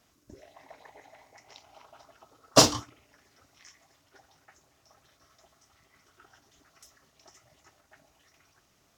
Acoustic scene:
kitchen